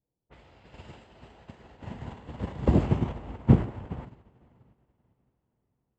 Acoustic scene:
street